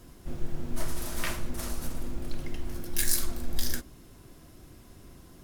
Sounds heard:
chewing and mastication